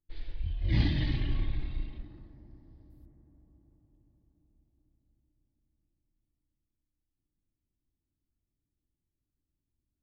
Kong Roar complete
A monster roar I was inspired to do after watching the new Kong movie.
Scary, Slow, Fantasy, Alien, Monster, Large, Snarl, Creature, Horror, Kong, Roar, Zombie, Scream, Growl, Animal